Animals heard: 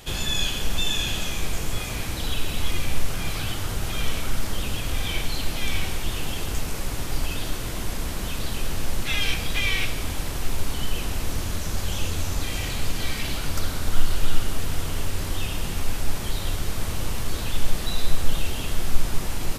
Blackburnian Warbler, Blue Jay, Red-eyed Vireo